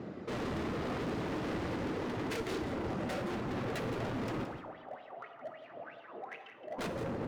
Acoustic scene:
crowded indoor